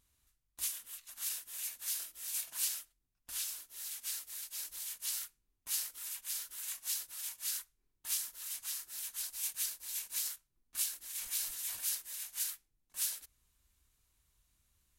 Sandpapir TBB
Using sand paper on wooden surface
sand-paper, polishing